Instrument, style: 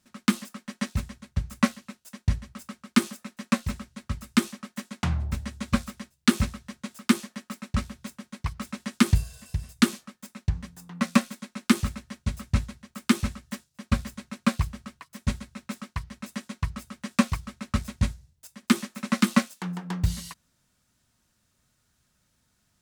drum kit, rock